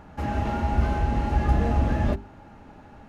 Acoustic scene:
subway